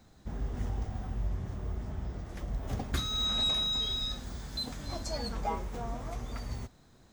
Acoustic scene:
bus